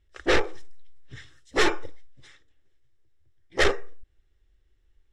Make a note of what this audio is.
Medium-sized dog barking.